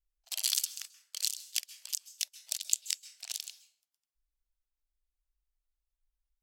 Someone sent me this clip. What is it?
candy wrapper bite chew A
biting into a plastic candy wrapper and then chewing. tastes like chicken!
bite, candy, chew, wrapper